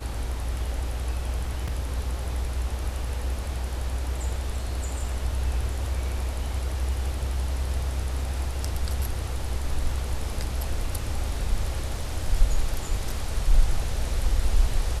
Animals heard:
Tufted Titmouse